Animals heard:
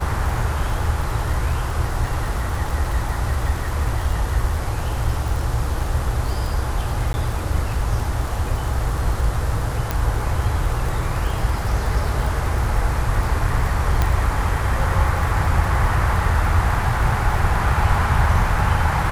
Northern Cardinal